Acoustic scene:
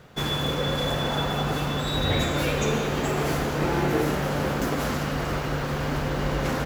subway station